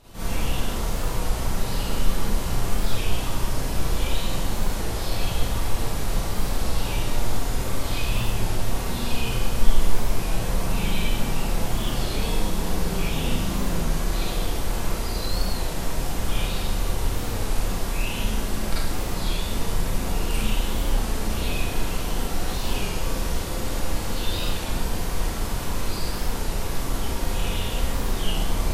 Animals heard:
Red-eyed Vireo, Scarlet Tanager